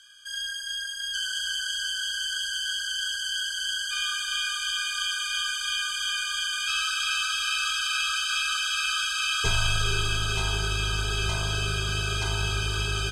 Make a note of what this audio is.
Thriller Score Horror Scene
Made back in 2005 for a Slasher Rap Beat on FL4 or 5.. Used Strings and a dark pad, also a slap bass. I was really into Bone Thugs n Harmony back then, so I really wanted to take the gangsta feel to a whole different level .. It just turned into a Slasher thriller Horror type beat .. ofcourse i took the beat off bc I wanted to share only the score..
If used on anything , I would like to watch or listen . If making for a scene, maybe I can extend it for you , Hit me up.
Background, Horror, Killer, loop, Movie, Music, Pad, Scary, Scene, Score, Slasher, Spooky, Strings, Thriller